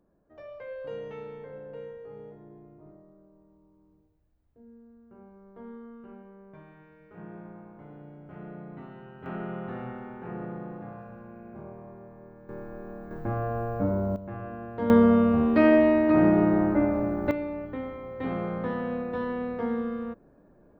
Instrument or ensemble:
solo piano